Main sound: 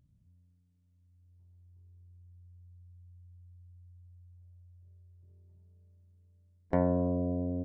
guitar